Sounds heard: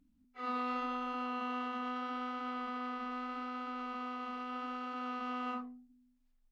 bowed string instrument, musical instrument, music